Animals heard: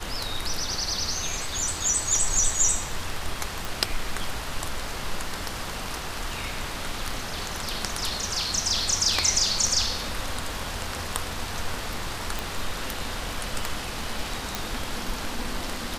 Black-and-white Warbler, Black-capped Chickadee, Black-throated Blue Warbler, Ovenbird